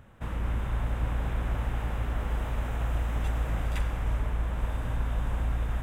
Jackhammer in LA (Binaural)
(RECORDER: ZoomH4nPro 2018)
(MICROPHONES: Binaural Roland CS-10EM In-Ear Monitors)
As these are recorded using binaural in-ear mics, I purposefully don't turn my head to keep the sound clean and coming from the same direction.
This is a man cutting the sidewalk with a Jackhammer. Recorded on 11/16/2018 in Burbank, CA.
Enjoy,
machinery, soundscapes, jack, jack-hammer, concrete, demolition, environment, background, noise, city-soundscape, hammer, sidewalk, los-angeles, construction, city, field-recording, machine, jackhammer, burbank, construction-site, pneumatic